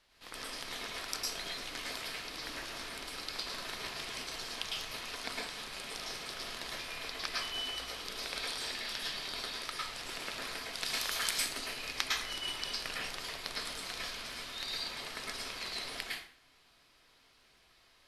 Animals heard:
Hawaii Amakihi, Iiwi